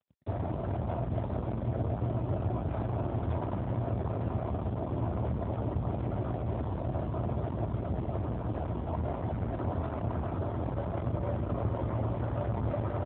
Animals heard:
Barred Owl